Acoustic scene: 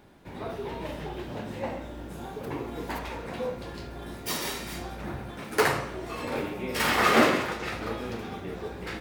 cafe